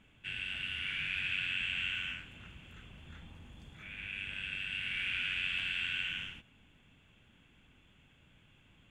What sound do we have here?
Frogs Nettle Sample
field-recording, nature, wet